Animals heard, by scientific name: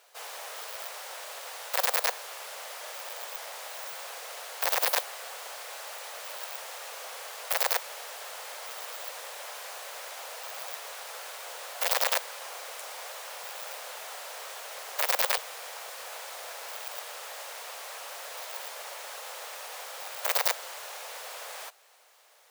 Poecilimon chopardi